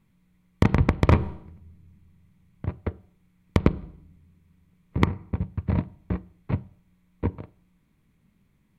jack pull01
This is the ambient sound of a bass guitar being plugged and unplugged from a Traynor 2-15 tube amp. I sort of play with it a bit, so there are various examples of the sound.
Recorded in stereo using a Tascam DR-05 about 1' in front of the amp.
cord, crunch, electric, guitar, noise, static, unplugged